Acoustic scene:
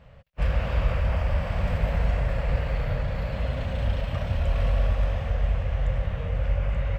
street